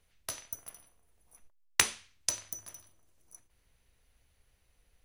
Bouncing lightbulb 2
Dropping a small lightbulb, but apparently not high enough to break. So it chooses to bounce instead.
Recorded with:
Zoom H4n op 120° XY Stereo setup
Octava MK-012 ORTF Stereo setup
The recordings are in this order.
XY, floor, bounce, ORTF, bouncing, XY120, lightbulb, glass